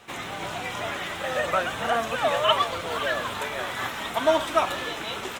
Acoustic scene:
park